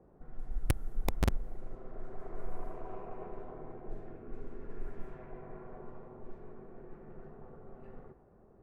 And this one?
Air Tone London With Helicopter
Recording of city scape late at night with helicopter scouting around close by.